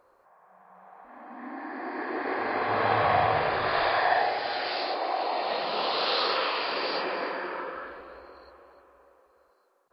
Untintelligible ghostly voices.